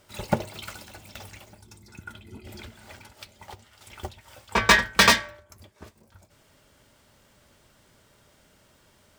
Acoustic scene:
kitchen